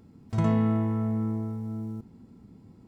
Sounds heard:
acoustic guitar, strum, guitar, plucked string instrument, musical instrument, music